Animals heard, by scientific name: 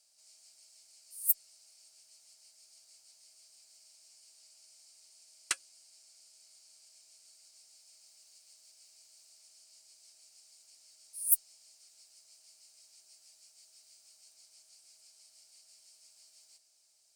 Poecilimon affinis